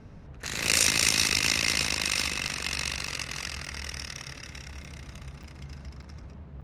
Small motor; close
Small water toy motor running and fading out
small-motor, toy